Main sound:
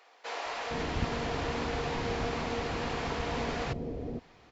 fan